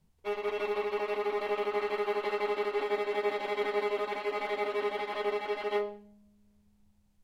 violin tremolo G#2
tremolo, violin